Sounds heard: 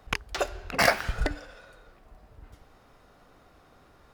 sneeze, respiratory sounds